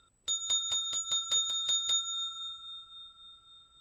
service bell multi
The sound of a desktop service bell hit or rung once mostly for attention, or service. Sometimes this bell, or sound is used as a times up sound for contests, or to end a competition, or match.
bell, desktop-service-bell, multi-rings, noise, ring, service-bell, sound, times-up-bell